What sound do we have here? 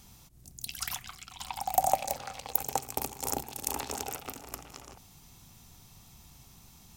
Can Beer Pour Liquid on glass mug setting empty can on table after edlarez
Pouring canned beer Liquid on to glass mug, setting empty can of beer to the side at wood counter table after pour. edlarez vsnr
Beer, Caned, fill, foley, glass, liquid, pour, pouring